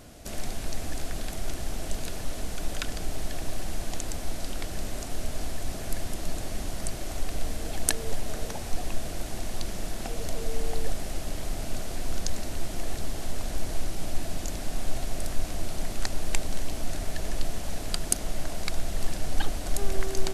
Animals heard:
Hawaiian Petrel